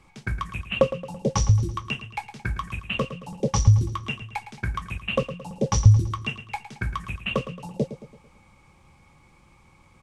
Squirly Perc 110
gloopy blippy bloopy percussion loop. Number at end indicates tempo
percussion, loop, electronic, drumloop